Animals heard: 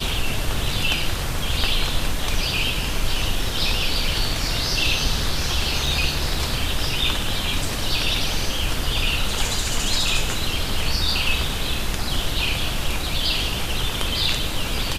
Black-throated Blue Warbler, Indigo Bunting, Red-eyed Vireo, Unknown Mammal